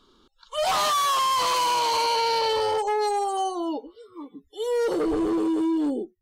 longerest OOOH
(LOUD!)
lol i record my voice while playing video games now so that i can save certain things i say, you know, for REAL reactions to use for cartoons and stuff. a lot of my voice clips are from playing games with jumpscares, and that's where my screams and OOOOOOOHs come from. i used to scream ALL the time when playing jumpscare games, but now it's turned into some weird growl thing or somethin, i dunno. so yeah, lots of clips. there are tons of clips that i'm not uploading though. they are exclusively mine!
and for those using my sounds, i am so thrilled XD
english, exclamation, female, jump, scare, scared, speak, startled, talk, voice, woman